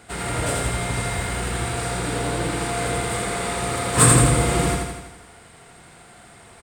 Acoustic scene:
subway